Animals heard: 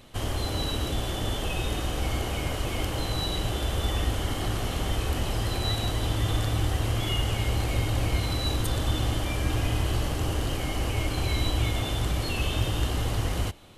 Black-capped Chickadee, Tufted Titmouse